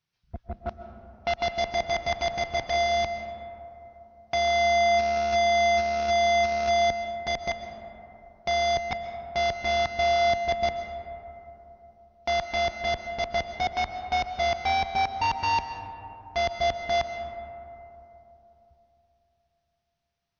Sounds from a Korg Monotron Duo.
Battery, Powered, ribbon, synth